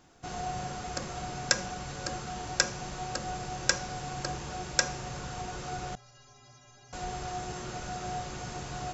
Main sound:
valve